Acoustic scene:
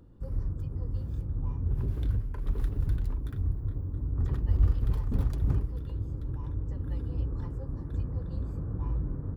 car